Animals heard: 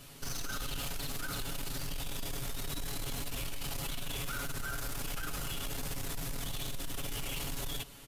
American Crow, Black-throated Blue Warbler, Eastern Wood pewee, Ovenbird, Red-eyed Vireo